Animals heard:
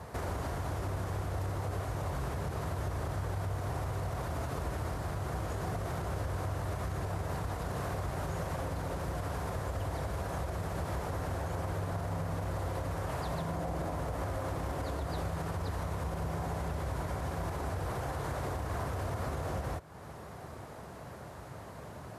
American Goldfinch